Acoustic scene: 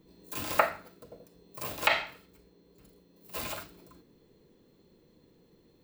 kitchen